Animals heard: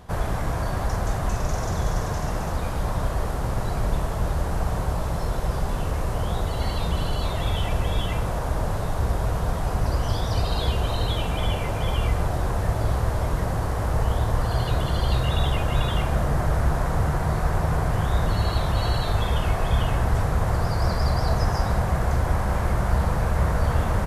Common Yellowthroat, Veery, Yellow Warbler